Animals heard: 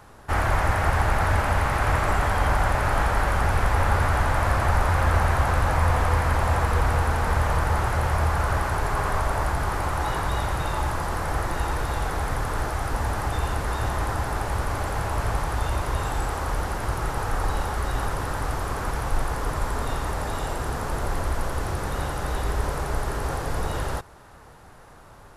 Blue Jay